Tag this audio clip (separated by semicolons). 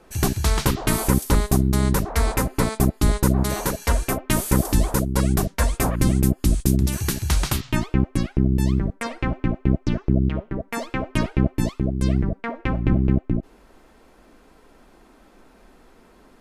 effect; fx; phase; sound; soundboard; sound-effect